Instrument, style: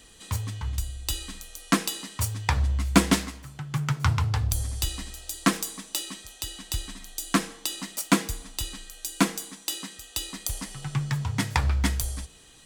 drum kit, afrocuban